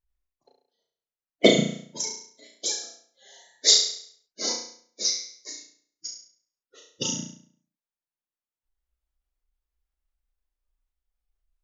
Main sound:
sneeze